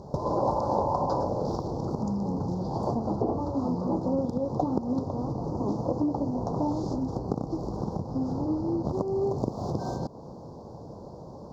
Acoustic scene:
elevator